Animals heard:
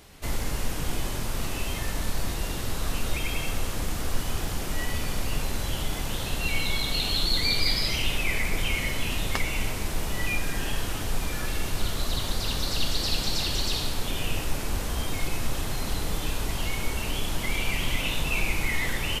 Ovenbird, Rose-breasted Grosbeak, Wood Thrush, Yellow-rumped Warbler